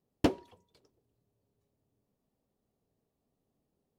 7 Table with Glass and Water Jug Snare
This Is my first Sample pack, I hope it's helpful for you! Many snares, and a few Kicks are in this pack, and also a transitional sound.
rim, snare